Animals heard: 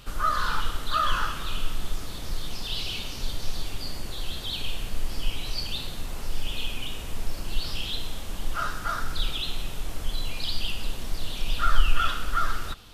American Crow, Ovenbird, Red-eyed Vireo